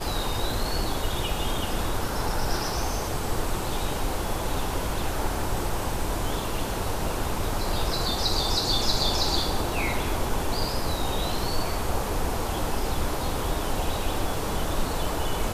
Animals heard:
Black-capped Chickadee, Black-throated Blue Warbler, Blackpoll Warbler, Eastern Wood pewee, Ovenbird, Red-eyed Vireo, Veery